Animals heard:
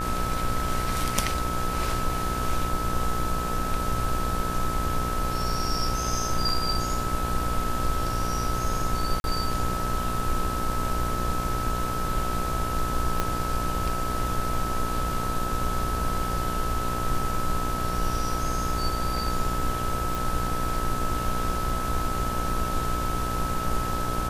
Black-throated Green Warbler